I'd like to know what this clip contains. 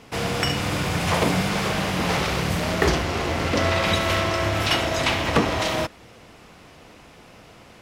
trash sound polution